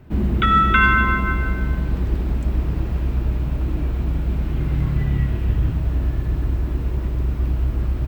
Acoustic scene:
car